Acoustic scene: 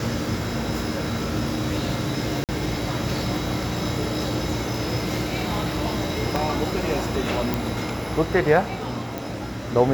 cafe